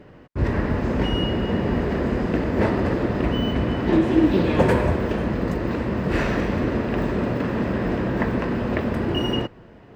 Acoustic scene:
subway station